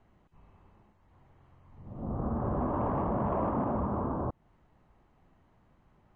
I edited my own breath to create this large dragon breath sound.
breath, breathe, dragon, low-freq, snore